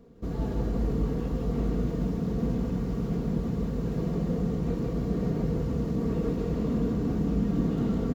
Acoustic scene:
subway